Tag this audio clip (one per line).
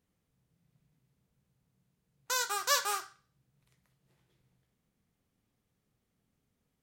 Squeaky
Toy
Dog